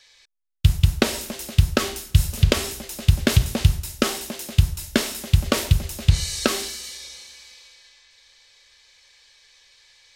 Dayvmen with Hihat
this is a new take on an old favorite. my version of the Amen break, with different accents, fills, and rolls. and of course fresh drum sounds. Created with Reason and RDK 2.0. this is the version with the hi-hats.